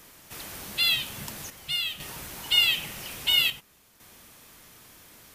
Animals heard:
Red-fronted Barbet